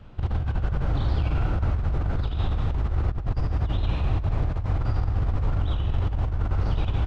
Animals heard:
Red-eyed Vireo